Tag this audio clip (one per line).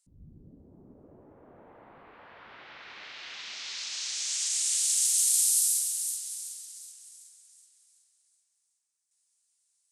Sweep
Raiser
Build-Up-Noise